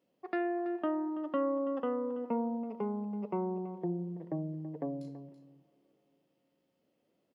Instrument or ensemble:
electric guitar